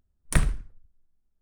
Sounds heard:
slam, door, domestic sounds and home sounds